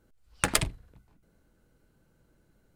door - close 01
Closing a door.
close, closing, closing-door, door, door-close, shut, shutting